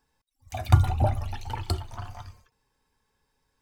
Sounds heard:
liquid